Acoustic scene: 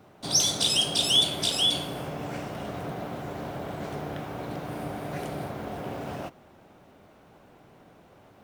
park